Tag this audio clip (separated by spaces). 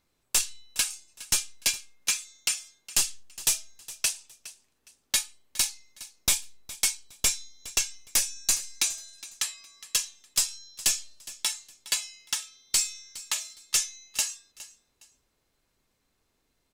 Battle Fantasy Fight Medieval Sci-Fi Sword